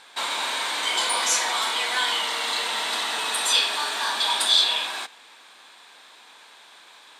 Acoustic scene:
subway